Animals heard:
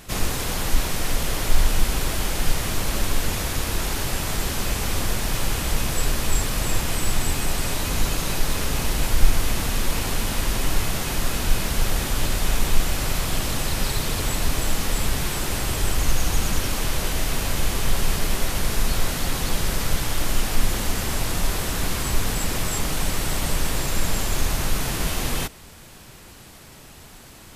Golden-crowned Kinglet, Red-breasted Nuthatch